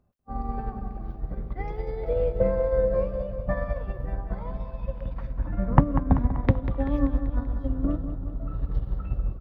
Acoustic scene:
car